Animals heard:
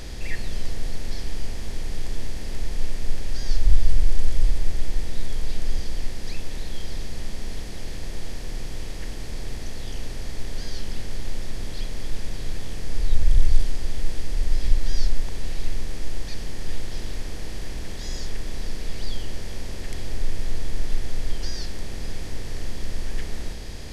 Hawaii Amakihi